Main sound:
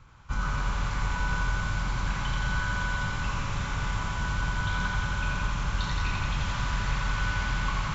pump